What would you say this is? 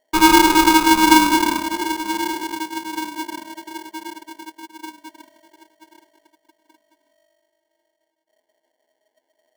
THE DARK FUTURE
Dark Suspenseful Sci-Fi Sounds
Just send me a link of your work :)
Sci, Horror, Free, Scifi, Cinematic, Suspense, Dark, Futuristic, Ambient, Film, Drone, Atmosphere, Suspenseful, Mood, Movie, fi, Future